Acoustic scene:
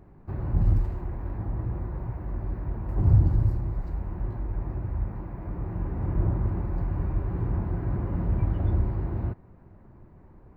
car